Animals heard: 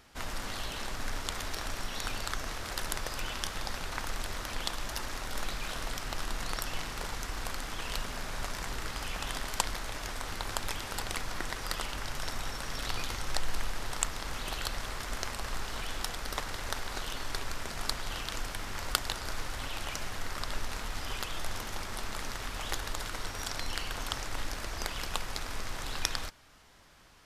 Black-throated Green Warbler, Red-eyed Vireo